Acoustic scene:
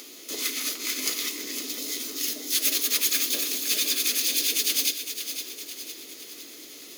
kitchen